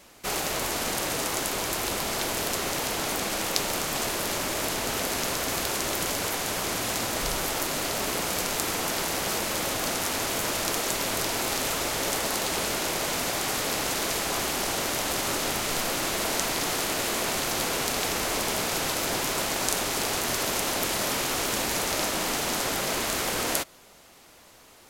Rain Pluie
Two minutes of rain, you know what to do ;-)
rain, weather, shower